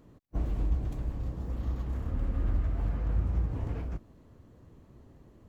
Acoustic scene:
bus